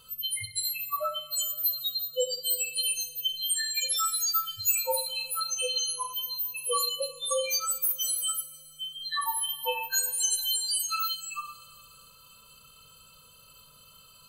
Lo-fi sparkle
I've made this sound with my broken old microphone and then edited it in Audacity.
bleep, bleeps, blip, blips, blop, computing, distorted, electronic, glitch, high-pitched, lo-fi, noise, robotic, sparkle